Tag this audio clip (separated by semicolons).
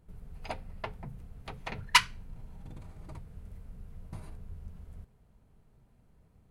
bolt; clang; iron; metal; metallic; shiny; squeak; steel